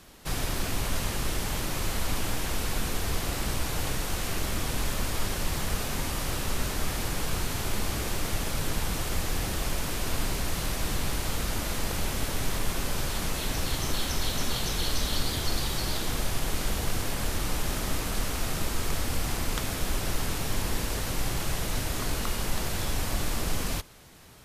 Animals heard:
Ovenbird